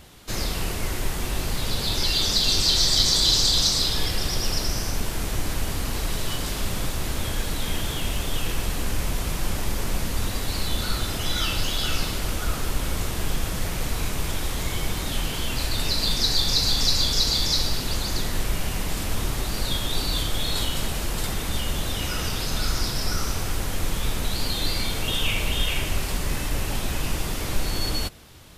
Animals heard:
American Crow, Black-throated Blue Warbler, Chestnut-sided Warbler, Ovenbird, Veery, White-throated Sparrow